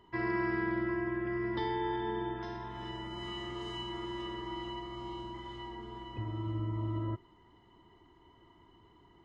loop meditations no drums
same loop no drums
ambient, loop